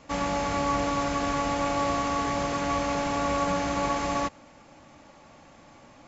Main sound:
fan